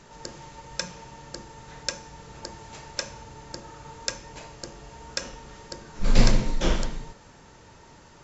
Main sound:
valve